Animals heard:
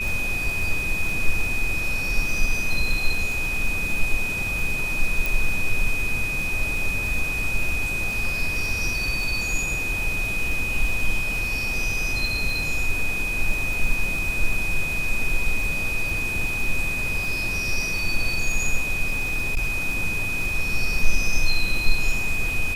Black-throated Green Warbler